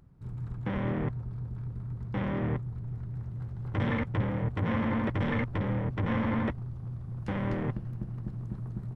Amir - Sound Design Project i (again)
An abstract sound design project for school. Recording devices: DR-40
Editing software: Logic pro 9